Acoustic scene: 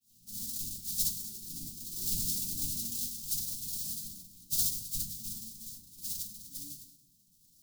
crowded indoor